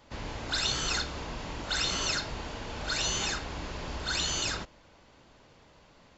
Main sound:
slide rail